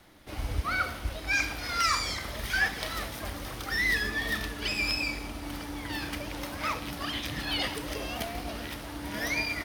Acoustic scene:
park